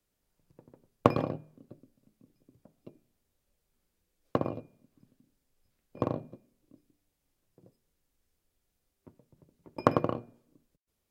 Golf ball in hole
A golf ball going into a hole . Recorded on a Zoom H6 Recorder.
ball, OWI, hole, golf, bounce, sport